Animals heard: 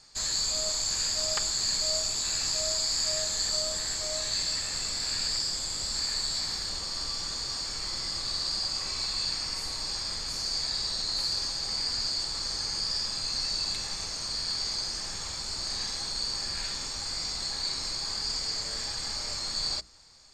Amazonian Pygmy-Owl, Tawny-bellied Screech-Owl